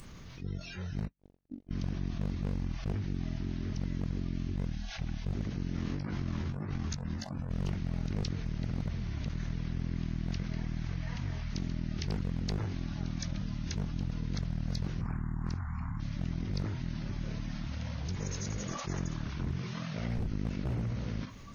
HUMMING BIRDS (7-15-2013)
I recorded this with a Yamaha Pocketrak that I taped to the feeder and enhanced the vol. with Sony Sound Forge. It was fun to watch their reaction to the recorder but they eventually figured out it was harmless. Hunger overcomes fear every time. :O) Here and there you can hear our TV in the background as I forgot to mute it. Thanks. :O)
WINGS, HUMMINGBIRD, CHIRPING